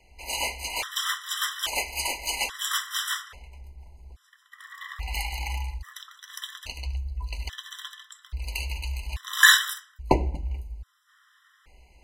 martini shake pour
Cocktail shaker with ice sounds, opened, poured and set on countertop recorded with a Sterling Audio ST51 condenser mic